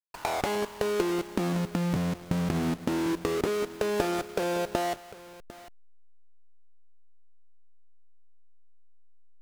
Dirty Evolver 160bpm
What a nasty, dirty little lead synth line!
Distortion, Evolving, Nasty, Resonance, TB303